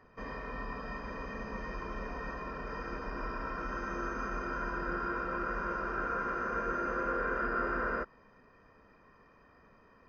LAYERS 008 - MegaDrone PadScape - F6
LAYERS 008 - MegaDrone PadScape is an extensive multisample package containing 97 samples covering C0 till C8. The key name is included in the sample name. The sound of MegaDrone PadScape is already in the name: a long (over 2 minutes!) slowly evolving ambient drone pad that can be played as a PAD sound in your favourite sampler. It was created using NI Kontakt 3 within Cubase and a lot of convolution (Voxengo's Pristine Space is my favourite) as well as some reverb from u-he: Uhbik-A.
DEDICATED to XAVIER SERRA! HAPPY BIRTHDAY!
ambient, artificial, drone, evolving, multisample, pad, soundscape